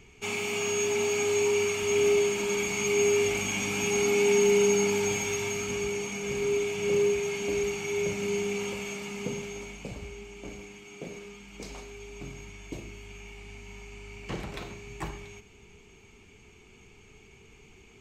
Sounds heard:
footsteps, vacuum cleaner, window open close